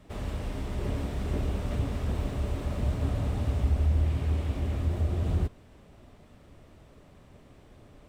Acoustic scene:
bus